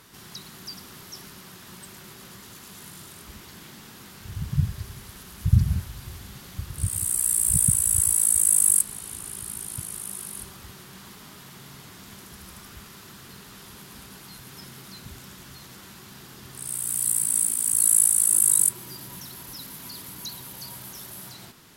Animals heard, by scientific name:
Tettigonia cantans